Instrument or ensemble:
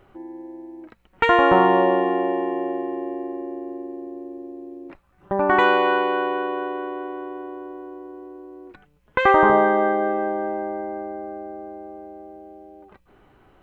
electric guitar